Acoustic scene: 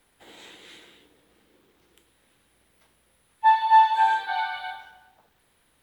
elevator